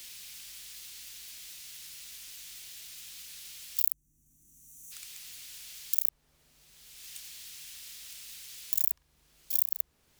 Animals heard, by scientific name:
Metrioptera saussuriana